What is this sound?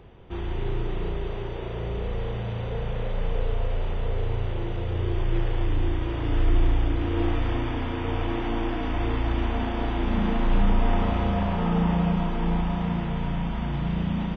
Exosphere Elevator
A mellow atmospheric loop with a spacey cosmos feeling
atmospheric, cinematic, electronic, horror, suspense